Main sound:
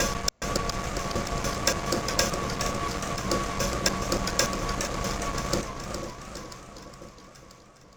valve